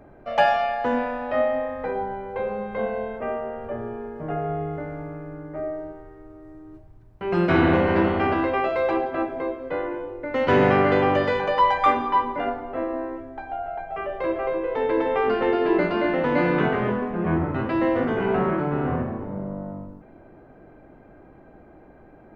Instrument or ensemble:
solo piano